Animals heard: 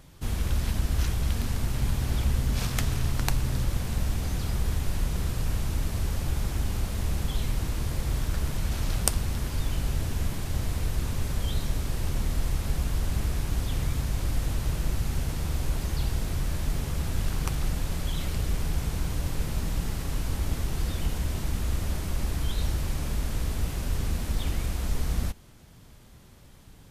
Blue-headed Vireo